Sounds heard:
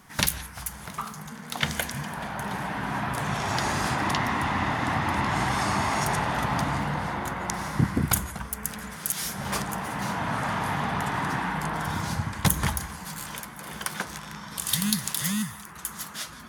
phone ringing, window open close